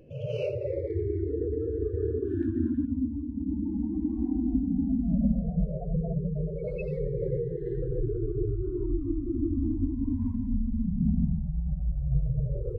Synthetic sound.
Made in Coagula.